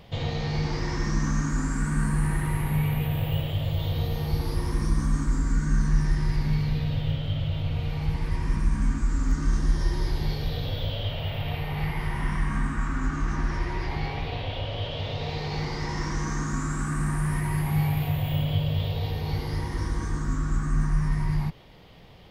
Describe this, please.
sine tone sweep mesh
A post-industrial feeling created with a tone generator, layering and reverb.
industrial, mesh, modulation, post-industrial, sine, sweep, tone, wave